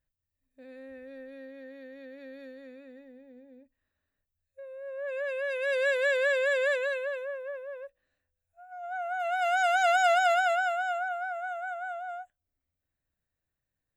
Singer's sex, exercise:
female, long tones